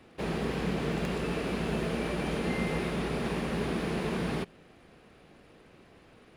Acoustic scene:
subway station